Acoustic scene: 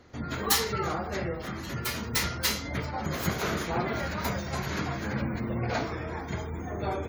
cafe